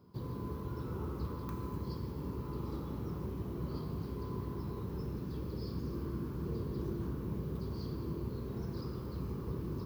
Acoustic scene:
park